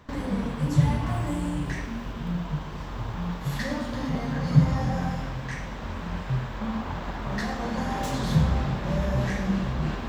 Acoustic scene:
cafe